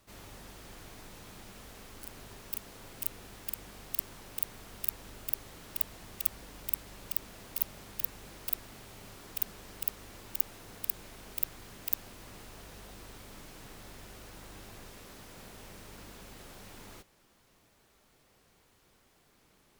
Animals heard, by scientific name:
Antaxius spinibrachius